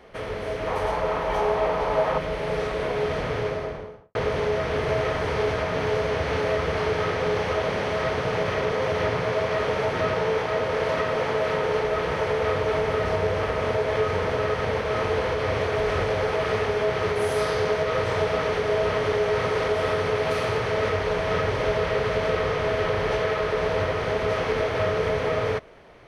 Cruiseship - inside, crew area near the engine (loud engine sound, crew talking in the distance). No background music, no distinguishable voices. Recorded with artificial head microphones using a SLR camera.